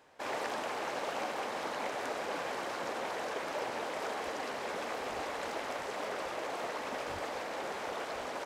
I recorded the sound in the Altai mountains that are located in Russia. First you hear footsteps. Soon the sound of the river is presented.
Altay, mountains, river, Russia, steps, trip, water